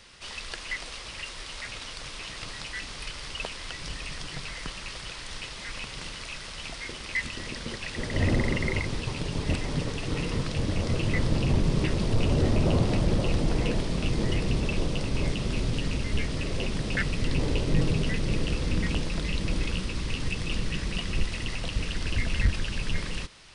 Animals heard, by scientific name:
Boana bischoffi, Sphaenorhynchus surdus